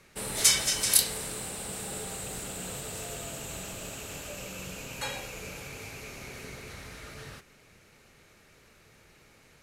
Disk Saw Cuts Alluminium in Workshop
Sounds of alluminium parts cut by rotating disc saw in workshop
Please check up my commercial portfolio.
Your visits and listens will cheer me up!
Thank you.